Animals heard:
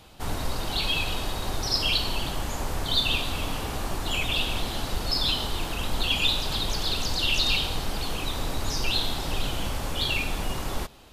Dark-eyed Junco, Ovenbird, Red-eyed Vireo